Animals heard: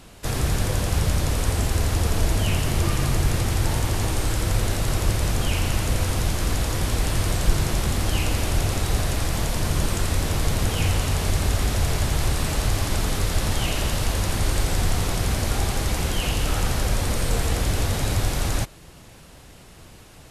unidentified bird